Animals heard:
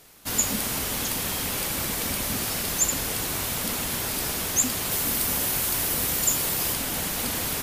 Mouse-colored Penduline-Tit